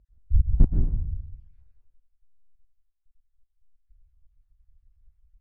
White noise soundeffect from my Wooshes Pack. Useful for motion graphic animations.